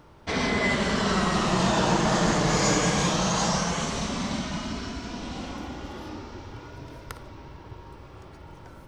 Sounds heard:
fixed-wing aircraft and airplane, aircraft, vehicle